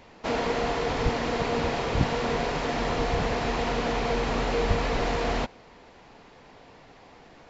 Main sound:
fan